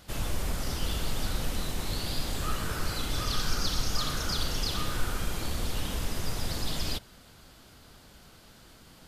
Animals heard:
American Crow, Black-throated Blue Warbler, Chestnut-sided Warbler, Ovenbird, Red-eyed Vireo